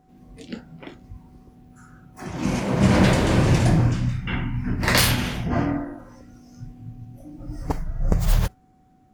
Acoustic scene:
elevator